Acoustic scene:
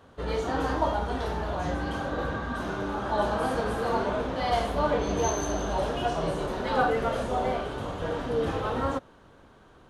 cafe